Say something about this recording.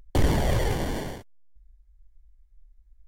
A high-pitched explosion or missile fire.